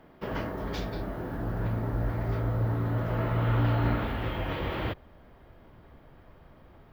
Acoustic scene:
street